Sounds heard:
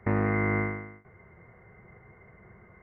piano, keyboard (musical), musical instrument, music